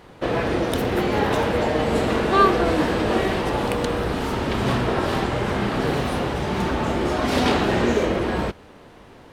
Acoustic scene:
crowded indoor